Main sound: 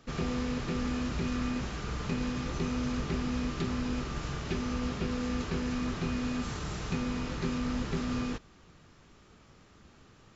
slide rail